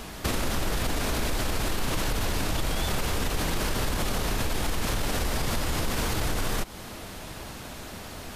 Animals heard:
Yellow-bellied Flycatcher